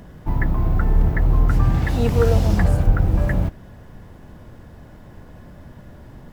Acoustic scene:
car